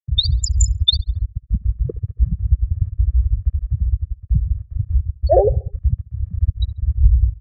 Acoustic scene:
park